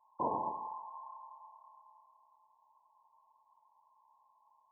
crash 2 hit 1
This was a hard hit on my trash can of a 14" cymbal.